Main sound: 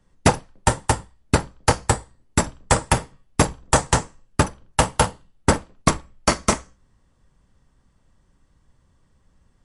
hammer